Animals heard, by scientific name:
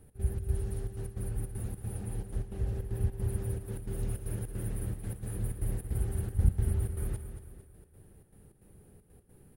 Tettigonia viridissima